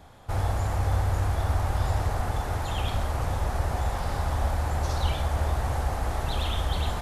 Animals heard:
Red-eyed Vireo